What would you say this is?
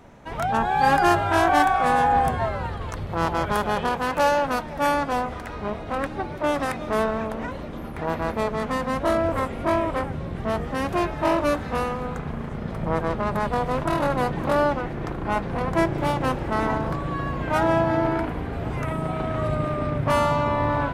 Trombón Homenaje Gabriel Garcia Marquez I
A lot of people singing in the funeral of Gabriel Garcia Marquez, Colombian Writer
Ambiental, colombian, Funeral, Gabriel, Garcia, Marquez, Music, Musician, Party, Street-music, Trombon, Trumpet, Writer